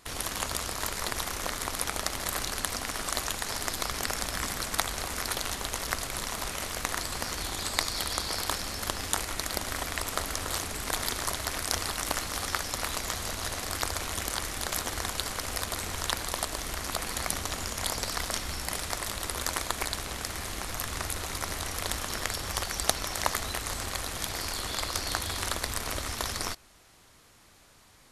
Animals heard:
Common Yellowthroat